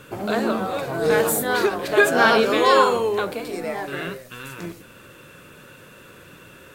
Boo 2 disgusted
Small audience booing and being disgusted